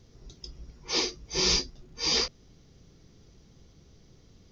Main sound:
sniff